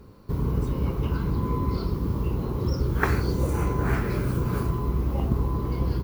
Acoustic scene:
park